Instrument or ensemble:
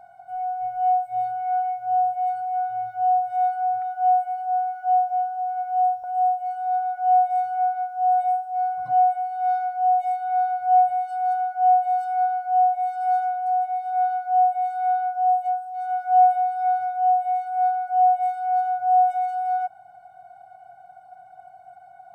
wine glasses